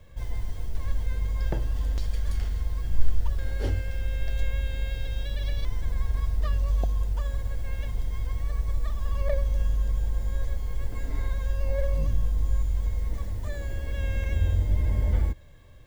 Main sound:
mosquito